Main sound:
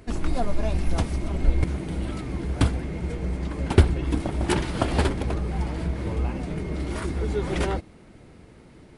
speech